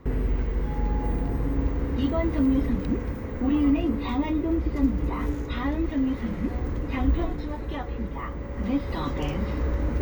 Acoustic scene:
bus